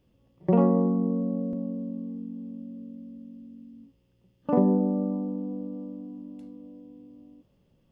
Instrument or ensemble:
electric guitar